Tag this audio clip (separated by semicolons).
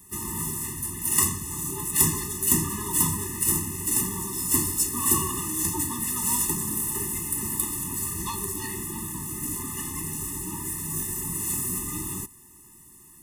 central; chile; food; market; mercado; ostras; oyster; restaurant; santiago; sea